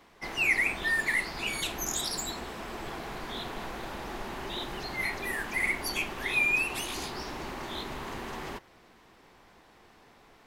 las ptaki szczawnica
Beautiful morning in Polish mountains - Pieniny - the sound of birds...
ambient, birds, birdsong, morning, peace, sing, spring, tweet, woods